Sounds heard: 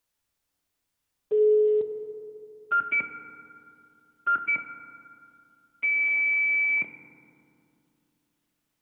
telephone, alarm